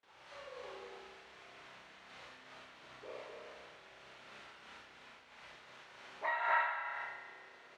Dog Barking
Our two dogs barking from across the house when the garage door opened. One doesn’t make as much noise so it just sounds like one. He’s a poodle mix so it sounds small.
Animal, Bark, Clacking